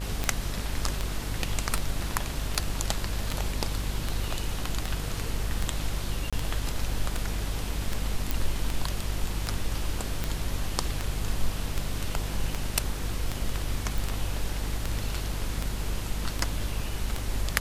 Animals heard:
Red-eyed Vireo